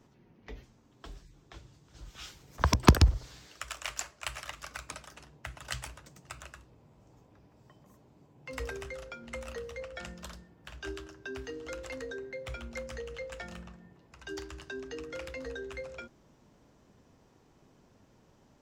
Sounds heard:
footsteps, keyboard typing, phone ringing